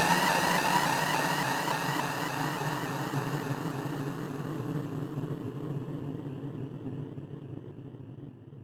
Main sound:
cough